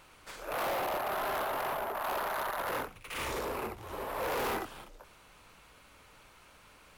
3 Headed Dog
I made this sound using my vocals and untuning them on each layer audio of the same sound.
Animal, Attack, Big, Breath, Creature, Dog, Eating, Fantasy, Fire, Growl, Horror, Large, Monster, Roar, Scary, Scream, Slow, Snarl, Whoosh, Zombie